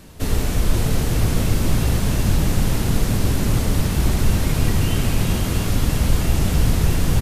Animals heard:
Red-breasted Nuthatch, Swainson's Thrush